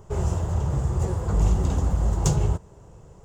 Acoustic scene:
bus